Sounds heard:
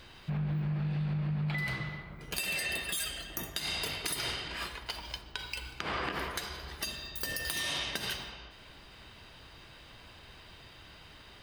cutlery dishes, microwave